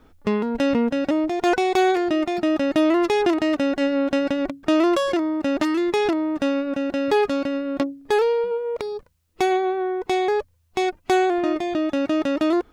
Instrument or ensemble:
acoustic guitar